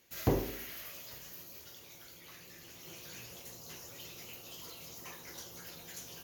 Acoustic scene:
restroom